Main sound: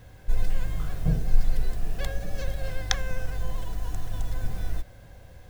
mosquito